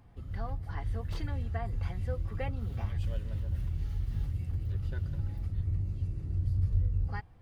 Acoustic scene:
car